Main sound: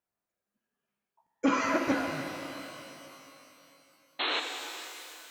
cough